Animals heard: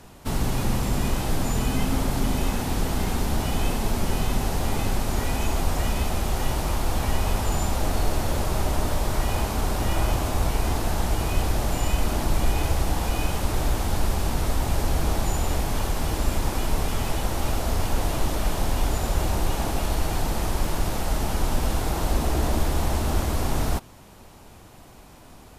Black-throated Green Warbler, Brown Creeper, Red-breasted Nuthatch